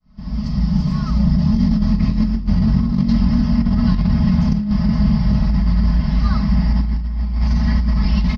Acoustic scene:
residential area